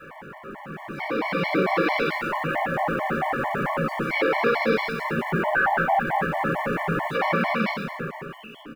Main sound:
sniff